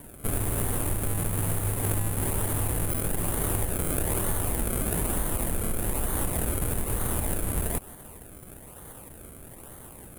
This is a recording of a strong wind from my backyard in Long Island. I used a dead cat wind shield which did the trick for most of it, and an Edirol R-09HR. I normalized it, removed my start/stop movements, then looped it seamlessly.